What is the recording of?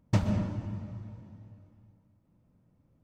Tom with reverb effects processed with cool edit 96.